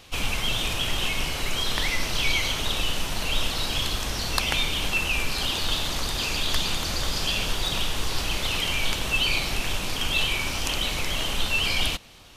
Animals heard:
American Robin, Black-throated Blue Warbler, Ovenbird, Red-eyed Vireo, Rose-breasted Grosbeak